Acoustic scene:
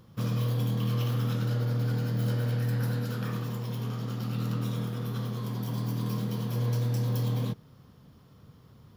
restroom